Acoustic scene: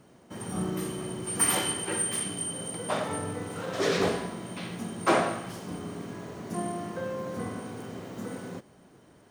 cafe